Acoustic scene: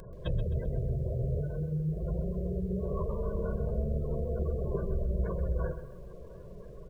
bus